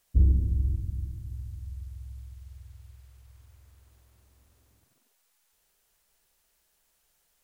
Symphonic Concert Bass Drum Vel19
Ludwig 40'' x 18'' suspended concert bass drum, recorded via overhead mics in multiple velocities.
orchestral, bass, concert, symphonic, drum